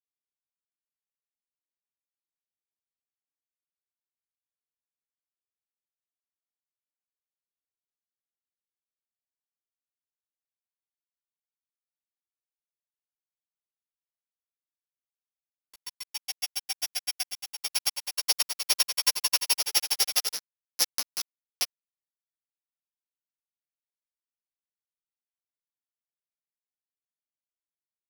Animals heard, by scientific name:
Platystolus martinezii